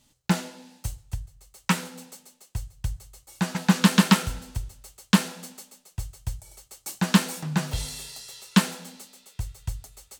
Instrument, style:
drum kit, rock